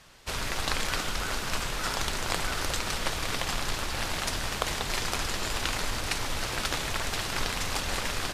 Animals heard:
American Crow